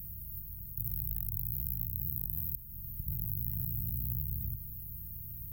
Zipper Variety 1
Recorded with a Blue Yeti in a treated room. Variations of a zipper zipping & unzipping. Jingle of metal. The rustle of fabric.
Thank you for using my sound for your project.
unzipping, packing, noisy, variety, close